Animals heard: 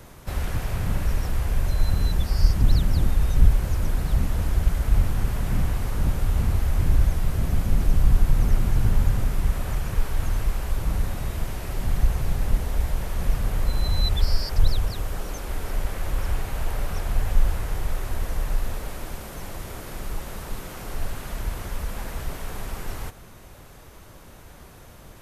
American Pipit, White-crowned Sparrow